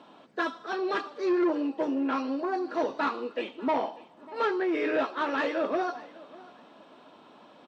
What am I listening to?
chineeplay-mono
one of several Chinese-looking plays that were happening around Bangkok's china town.
They were recorded using a Sony stereo lapel mic on a hacked iRiver H400 running Rockbox.